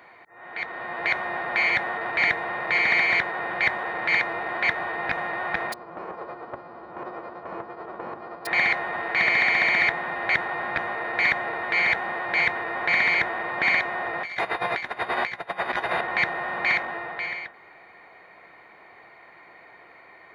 Console of spacecraft with whirring and bleeps. Made on an Alesis Micron.